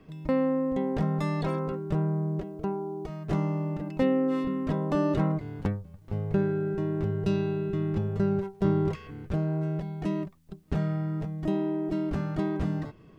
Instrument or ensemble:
acoustic guitar